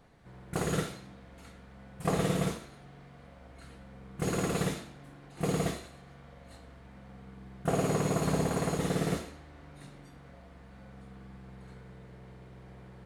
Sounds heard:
tools